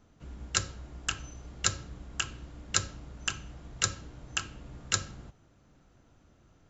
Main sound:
valve